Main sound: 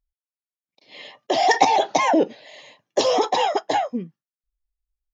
cough